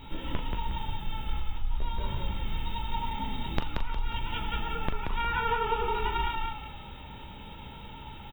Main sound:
mosquito